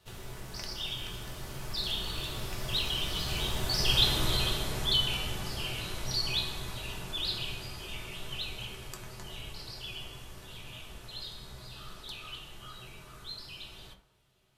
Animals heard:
American Crow, Red-eyed Vireo